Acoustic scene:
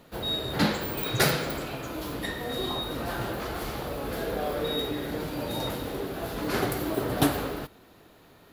subway station